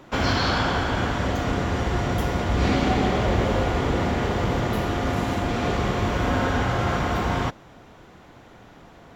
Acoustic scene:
subway station